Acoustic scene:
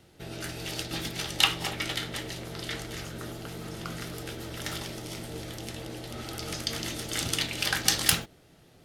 restroom